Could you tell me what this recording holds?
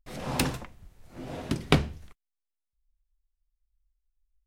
Draw Open Close 1
A wooden draw opened and closed.